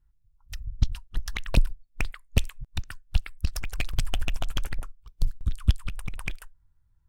Floppy Jelly Goo Sounds.
dungeonsanddragons, slime, goo, slop, rpg, podcast, storytelling, fantasy, monster, dungeons, dnd, jelly, floppy, dragons, mush, gross